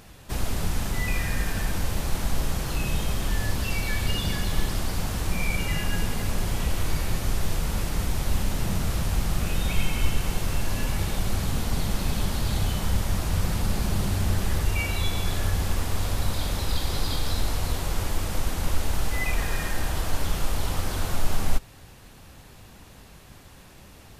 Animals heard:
Common Yellowthroat, Hermit Thrush, Ovenbird, Wood Thrush